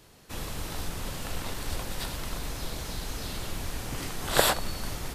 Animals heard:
Black-throated Green Warbler, Ovenbird